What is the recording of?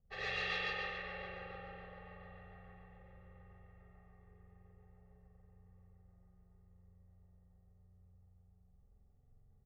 Zildjian 18" Dark Crash Softer Hit - 1989 Year Cymbal
Zildjian 18" Dark Crash Softer Hit